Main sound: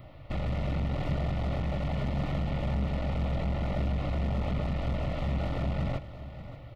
fan